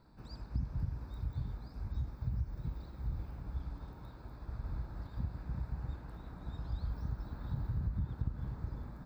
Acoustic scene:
park